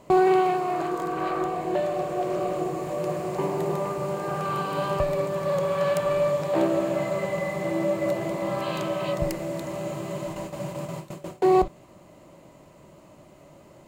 Melancholia Tape Loop
The recording was made on tape. Sony TCM 200-DV recorder. After recording, I decided to go outside and record what happened to a friend on the Zoom h1n recorder, but the creaking from a freight train intruded into the recording.
sad, vintage, depressive